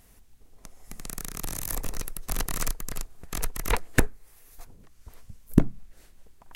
Clicking noise produced by running a metal tool across the ridges of a plastic fastener. Recorded using a Roland Edirol at the studio in CCRMA at Stanford University.